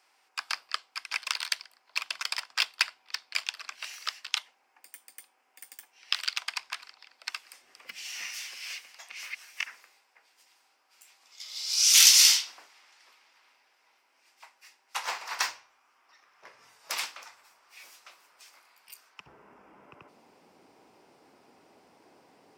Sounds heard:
keyboard typing, window open close